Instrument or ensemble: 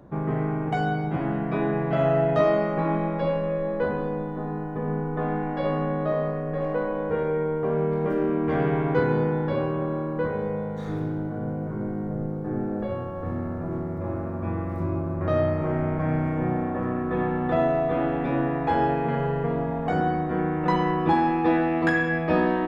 solo piano